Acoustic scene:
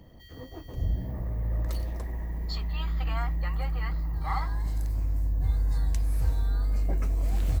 car